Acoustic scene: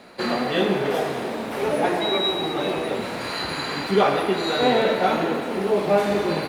subway station